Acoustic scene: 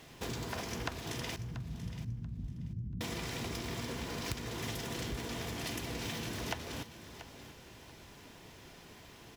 kitchen